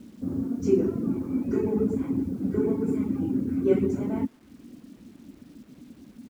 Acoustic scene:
subway station